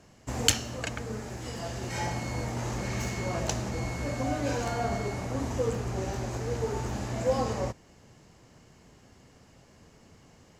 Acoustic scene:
restaurant